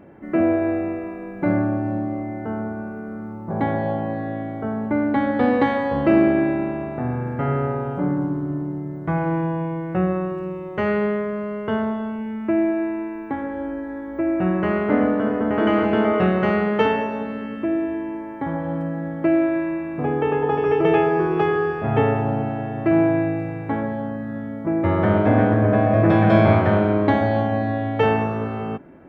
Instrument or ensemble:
solo piano